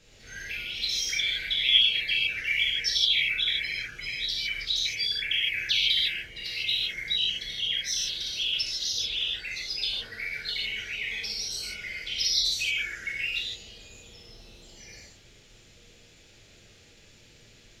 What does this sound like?
2012 5 24 garden warbler
Long song of a Garden warbler (Sylvia borin) singing in spring time at the edge of a swamp ares near Dusseldorf, Germany. Vivanco EM35 over preamp into Marantz PMD 671.